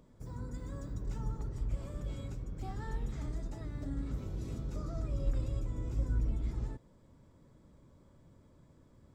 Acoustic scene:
car